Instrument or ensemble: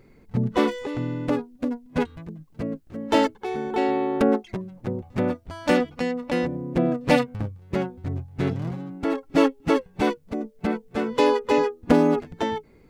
acoustic guitar